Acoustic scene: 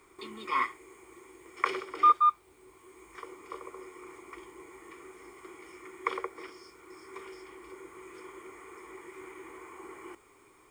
car